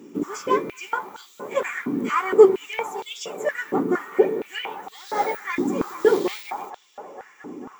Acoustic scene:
car